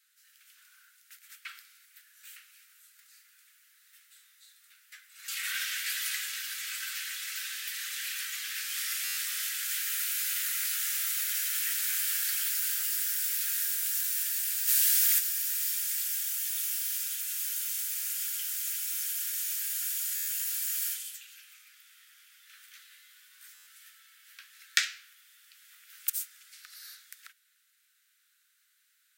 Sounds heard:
footsteps, running water, toilet flushing